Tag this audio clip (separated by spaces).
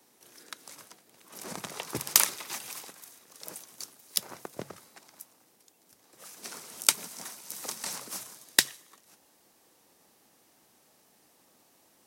tree Ext wood-branch snap break field-recording foley